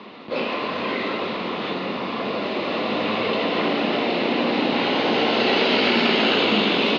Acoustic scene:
residential area